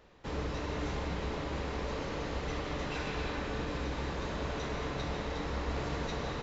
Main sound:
fan